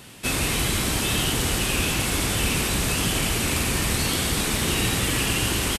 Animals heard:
Scarlet Tanager